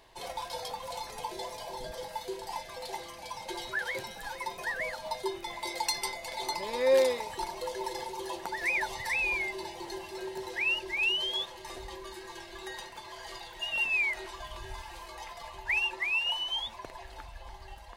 shepherd in the mountain